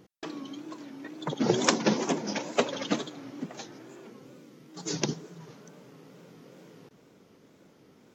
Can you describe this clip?
A copier copying paper.
Foley, Sound, Copier, Copying, Paper